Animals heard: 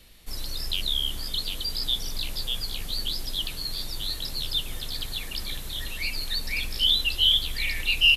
Eurasian Skylark, Red-billed Leiothrix